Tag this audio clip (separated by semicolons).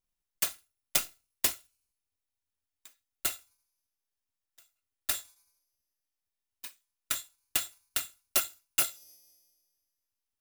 anvil; banging; copper-hammer; hammer; metal; smithy; stereo; tapping; tool-steel; xy